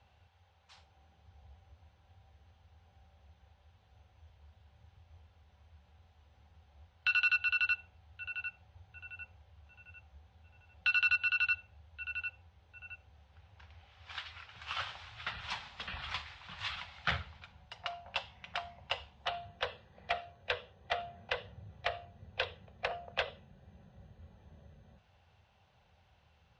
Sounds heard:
footsteps, light switch, phone ringing